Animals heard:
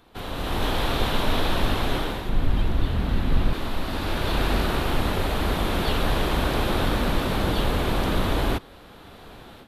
Hawaii Amakihi